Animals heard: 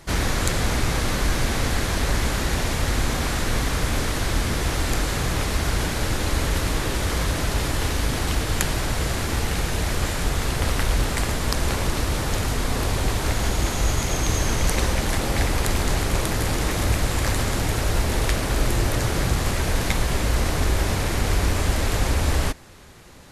Downy Woodpecker